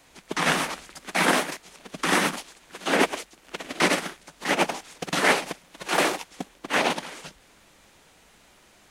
Snow footsteps 1
One person walking over crisp approx 5" deep snow. Recorded in Scottish Borders December 2009.
Sony ECM MS907 and Edirol R-09HR
wilderness, wild, Scotland, walking, ice, outdoors, winter, field-recording, December, Christmas, snow, hiking